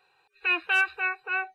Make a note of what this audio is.
weird voice I do
funny, voice, weird